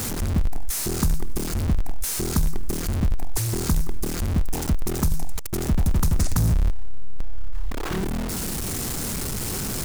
Made with multiple FM synthesisers